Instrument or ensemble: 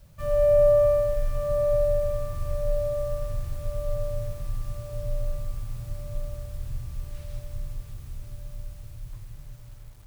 grand piano